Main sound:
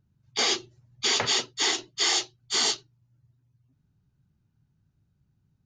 sniff